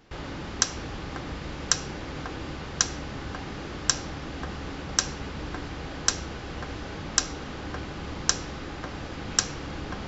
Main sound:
valve